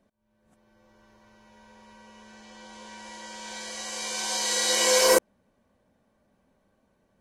crash1 reverse
crash, cymbal, processed, remix, request, reverse, sfx, whoosh, wierd